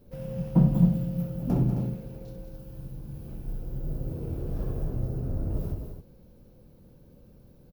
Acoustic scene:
elevator